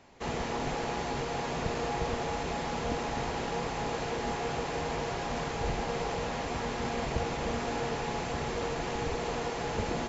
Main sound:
fan